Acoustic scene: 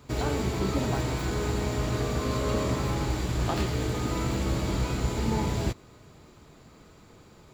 cafe